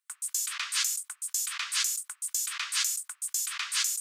drum loop